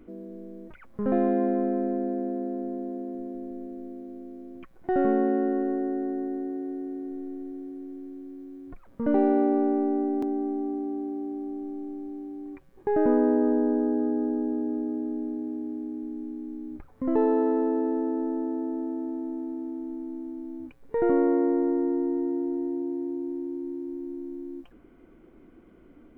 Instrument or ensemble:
electric guitar